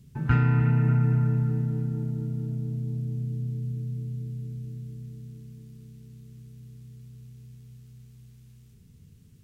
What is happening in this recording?
a slide into a chord with a whammy bar on a fender mustang and creamy electro-harmonix pedal effects